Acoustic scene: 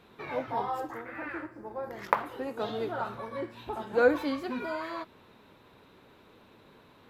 crowded indoor